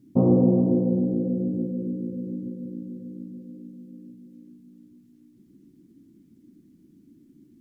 timpano, 64 cm diameter, tuned approximately to B.
played with a yarn mallet, about 3/4 of the distance from the center to the edge of the drum head (nearer the edge).
hit, percussion, timpani, drums